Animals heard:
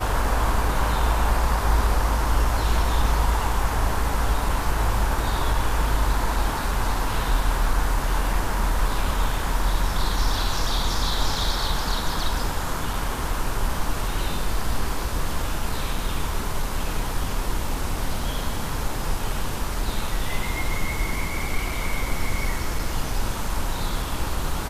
Ovenbird, Pileated Woodpecker, Red-eyed Vireo